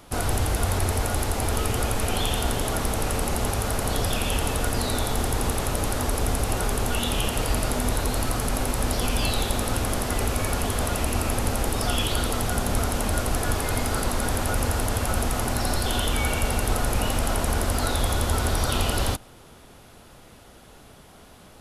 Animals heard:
Canada Goose, Red-eyed Vireo, Wood Thrush